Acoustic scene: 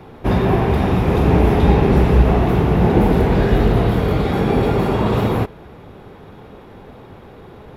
subway station